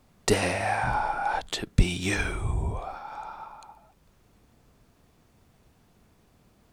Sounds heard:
whispering, human voice